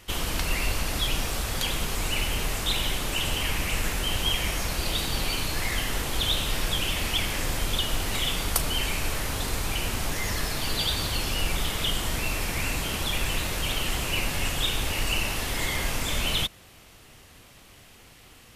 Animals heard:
American Robin, Hermit Warbler